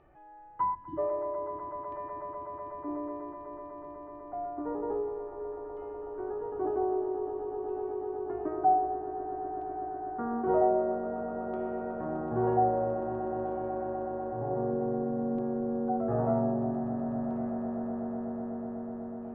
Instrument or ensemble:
solo piano